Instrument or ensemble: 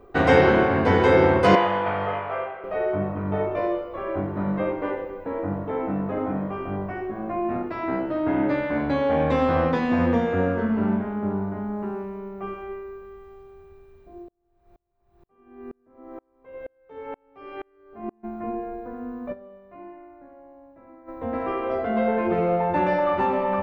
solo piano